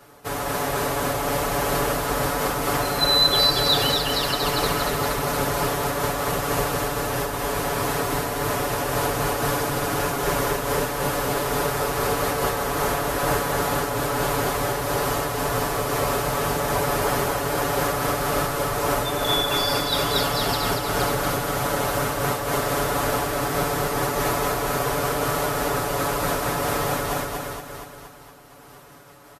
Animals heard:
White-crowned Sparrow